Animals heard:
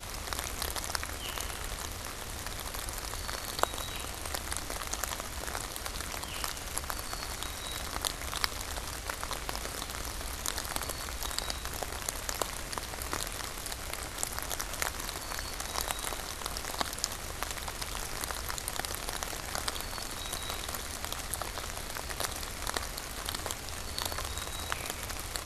Black-capped Chickadee, Veery